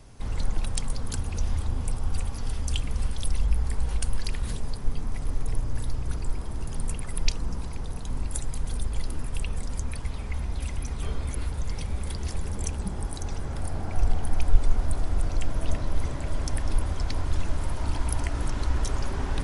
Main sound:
rain